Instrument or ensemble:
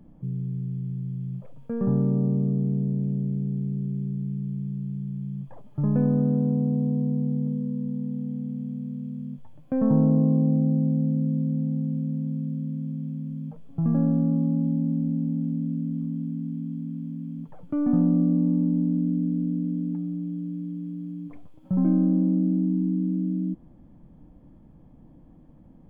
electric guitar